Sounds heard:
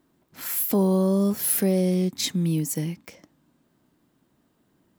female speech and woman speaking, speech, human voice